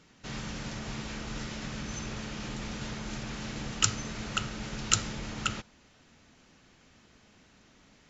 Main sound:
valve